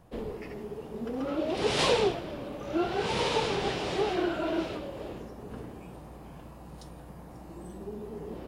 Engine 11 Wind Cracked Window Loop 031006
Just put a mic near the window. Left and Right are seperate sections of a 13 min recording. Cleaned/Edited with Cool Edit Pro 2.